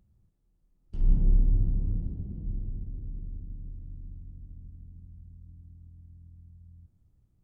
Horror stinger, great for a big reveal or revelation